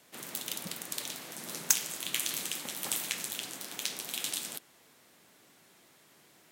20061025.rain.umbrellas
rain fall on my umbrella and to the floor / lluvia que cae en mi paraguas y al suelo